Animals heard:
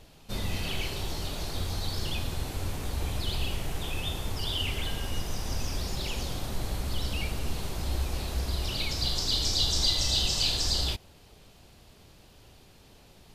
Chestnut-sided Warbler, Ovenbird, Red-eyed Vireo, Scarlet Tanager, Wood Thrush